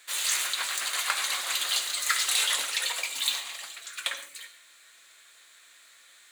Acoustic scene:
kitchen